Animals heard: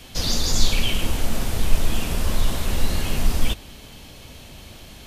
Chestnut-sided Warbler, Red-eyed Vireo